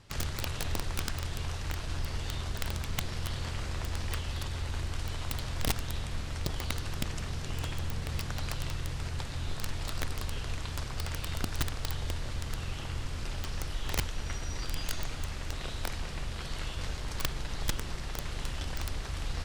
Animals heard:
Black-throated Green Warbler, Red-eyed Vireo